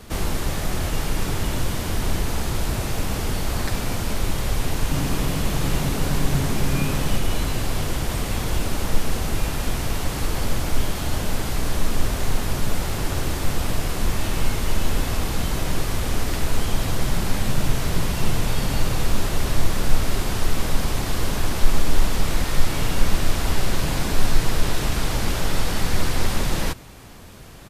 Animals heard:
Hermit Thrush